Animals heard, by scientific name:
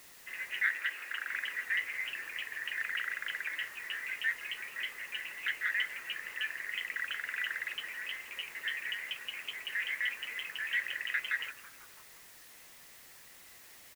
Boana bischoffi, Sphaenorhynchus surdus